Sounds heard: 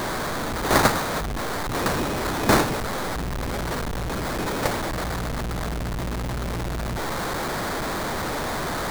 bell